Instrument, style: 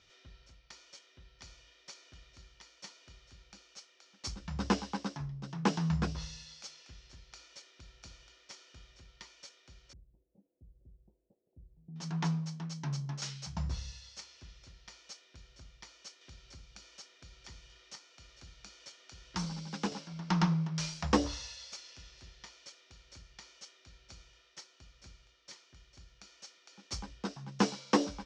drum kit, latin